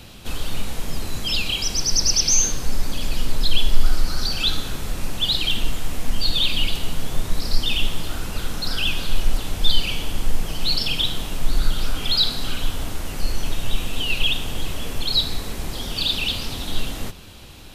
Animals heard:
American Crow, Black-throated Blue Warbler, Eastern Wood pewee, Red-eyed Vireo